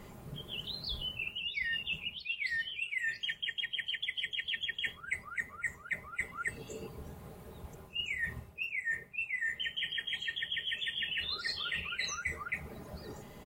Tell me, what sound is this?
Spfd lake bird song
Bird song recorded at Springfield Lake in Springfield Missouri U.S.A.
ambience, birds, field-recording, nature, outdoors